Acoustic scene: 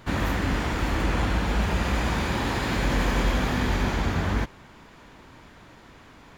street